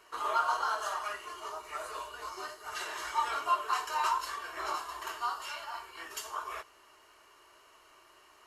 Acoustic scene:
crowded indoor